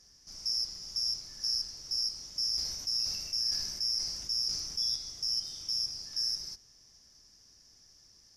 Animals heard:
Dusky-throated Antshrike, Ringed Antpipit